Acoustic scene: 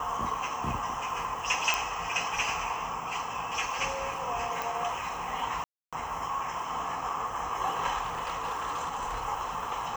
park